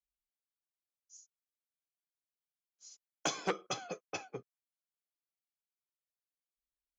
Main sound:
cough